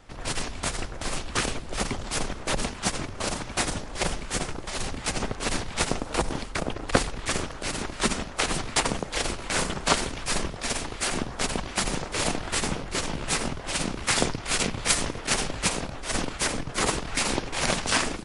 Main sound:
footsteps